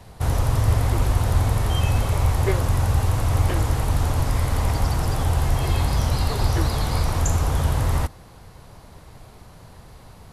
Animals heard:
Common Yellowthroat, Eastern Kingbird, Northern Cardinal, Wood Thrush